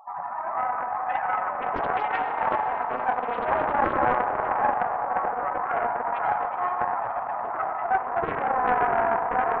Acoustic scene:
cafe